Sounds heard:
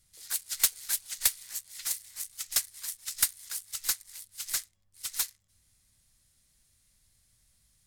rattle (instrument), percussion, musical instrument, music